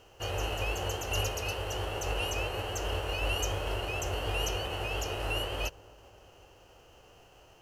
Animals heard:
Swamp Sparrow